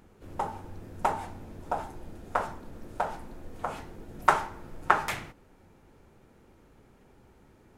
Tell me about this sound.
Knife cutting
board, cut